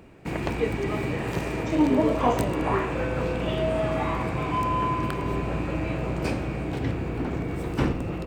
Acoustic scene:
subway